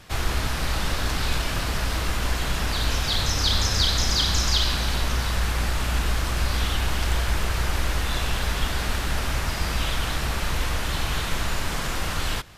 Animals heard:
Ovenbird, Red-eyed Vireo